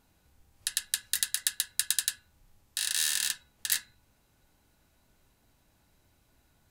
Bed Squeaking 01
A metal frame bed being leant on and sqeaking. Could be slowed down and modified to make cracking sounds.
bed, cracking, creaking, metal, squeak, squeaking